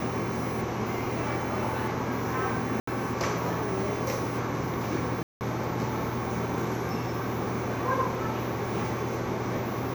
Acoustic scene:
cafe